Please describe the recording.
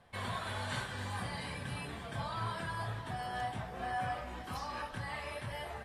31.10.10: about 23.00. in front of Corner Pub on Kosciuszki street in Poznan. the dancing sound recorded out of widows. I was sitting on the street. from time to time the master of ceremony's voice is audible.